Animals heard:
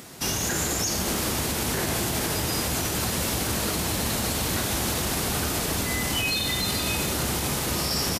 Hermit Thrush, Northern Parula